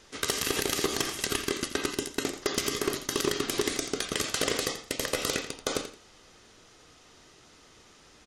Pop Corn popping.
corn, pop, pop-corn, popping